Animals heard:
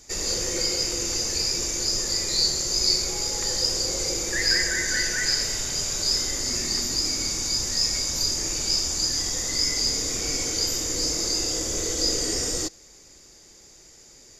Elegant Woodcreeper, Hauxwell's Thrush, Screaming Piha, Solitary Black Cacique, White-rumped Sirystes